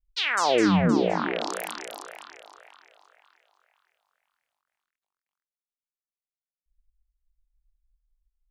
Diversion Squelch 1
Pretty self explanatory, a classic psy squelch :)